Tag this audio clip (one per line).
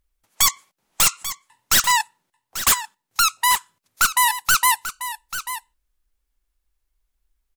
animal
cat
childs-toy
dog
funny
play
squeal
toy
whine